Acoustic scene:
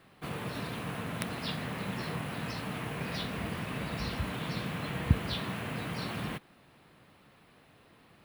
park